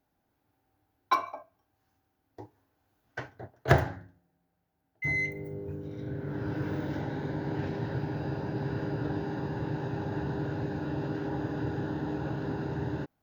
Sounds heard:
cutlery dishes, microwave